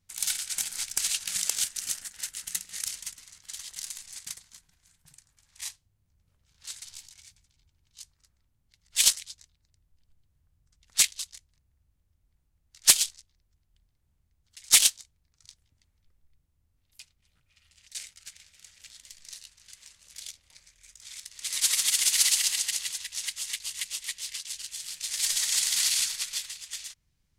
Shakes recorded at different intensity and rythm.
percussive, rhythm, shakes, shaking